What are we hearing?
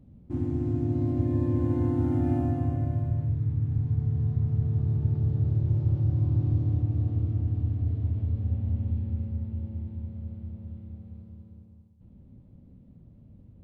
shakuhachi grave
shakuhachi processed sample remix
attack, transformation